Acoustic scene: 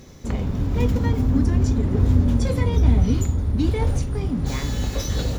bus